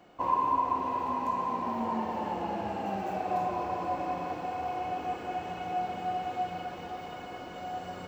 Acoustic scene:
subway station